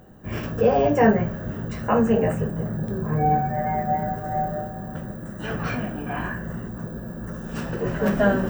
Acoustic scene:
elevator